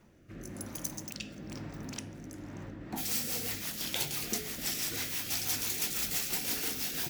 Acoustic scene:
restroom